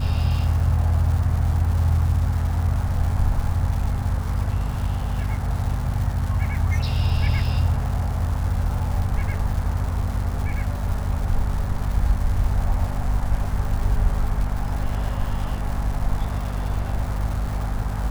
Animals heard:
Red-winged Blackbird, White-breasted Nuthatch